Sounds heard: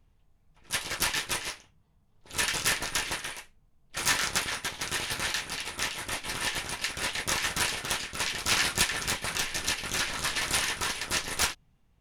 rattle